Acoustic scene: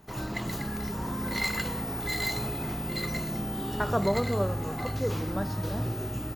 cafe